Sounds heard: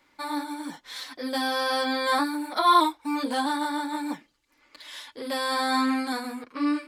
female singing, singing, human voice